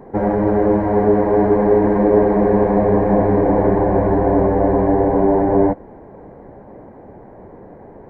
made this with several effects because I don't play keyboards but love drones. Made with Line6 POD no amps, just different filters and delays
binaural, echo, reverb